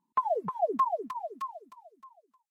strange beam
animation, beam, cartoon, film, funny, game, laser, movie, video, wave